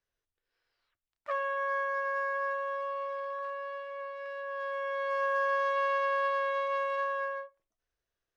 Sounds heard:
trumpet, brass instrument, musical instrument, music